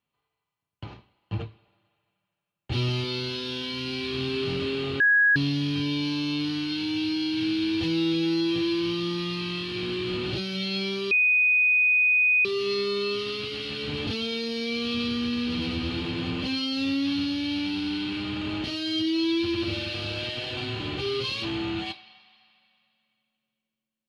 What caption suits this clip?
Crear efecto con un slide metallico para guitarra electrica
software, guitarra, PC